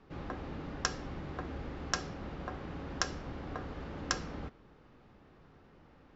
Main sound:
valve